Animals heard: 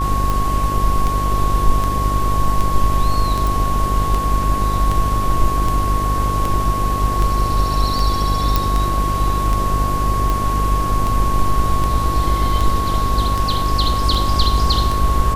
Blue Jay, Eastern Wood pewee, Ovenbird, Pine Warbler